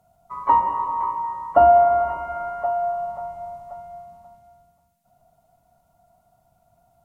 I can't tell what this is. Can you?
Mellow piano phrase, 4 notes descending, part of Piano moods pack.
calm, mellow, mood, phrase, piano, reverb